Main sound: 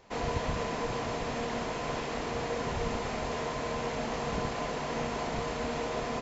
fan